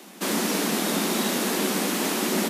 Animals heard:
Mountain Chickadee